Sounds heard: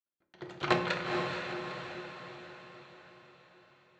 microwave oven, domestic sounds and home sounds